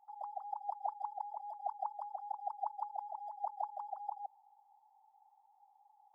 nice ovni
It's an all synthetized sound created on audacity.I wanted to recreat the sound of an ovni, but not one that makes people scared : like there is only one alien in this OVNI but it seems pretty nice.
I started by created a new audiotrack, then I generated Chirps and keeping the default values. Then I duplicated the track and made a stereo track of both.
I add WahWah effect on the track, changing and modulate the different default values (for example, highest dept and a lot of resonance).
After, I add phaser affect on the whole track to make the sound a little bit more spacial. Then I normalized the track.
Last, I raised the speed twice by 2.
Then I Saved and export my sound.
D'après moi c'est un son répété formant un groupe tonique, au timbre harmonique acide,au grain lisse et dynamique.
ovni, alien, ufo, spaceship, sci-fi, space